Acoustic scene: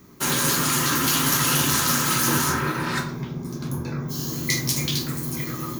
restroom